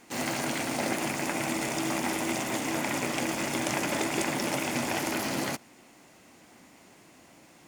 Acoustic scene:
kitchen